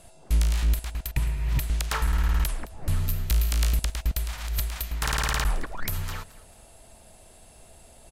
Glitch Loop 2
glitch, house, kick, snare, bpm, dubstep